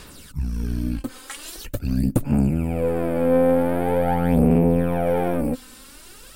A low bass beat I made Beat-boxing
Bass, Beat-box, Dark, drum, vocal